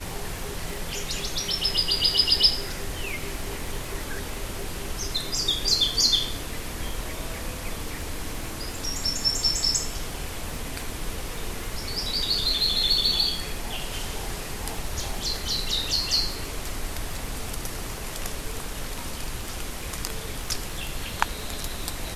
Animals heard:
Brown Woodland-Warbler